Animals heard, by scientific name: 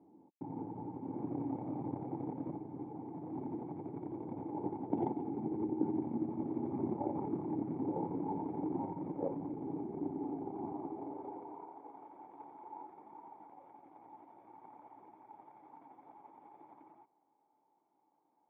Tettigonia viridissima